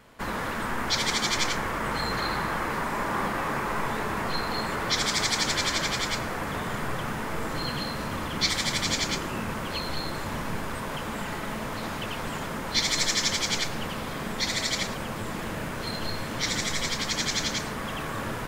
Recorded with Zoom H2 at 7:30 am. Near street-noice with several birds
6channel, birds, garden, graz, morning